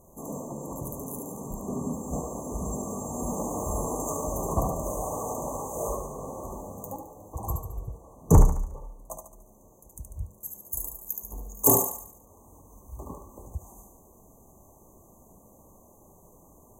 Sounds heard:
door open close, footsteps, keychain, light switch, vacuum cleaner